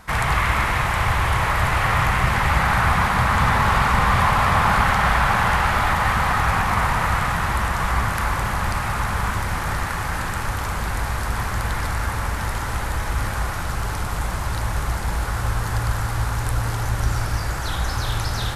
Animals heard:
Ovenbird